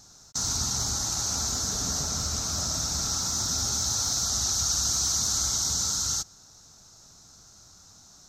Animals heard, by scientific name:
Magicicada cassini